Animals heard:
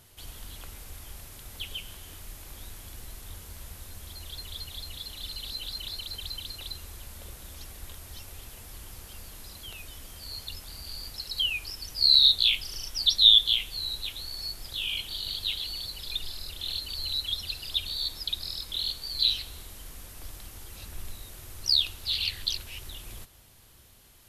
Eurasian Skylark, Hawaii Amakihi